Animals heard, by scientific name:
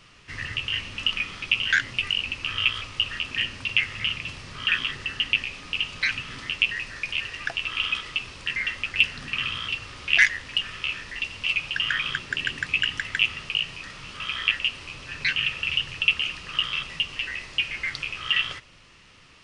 Boana bischoffi, Scinax perereca, Sphaenorhynchus surdus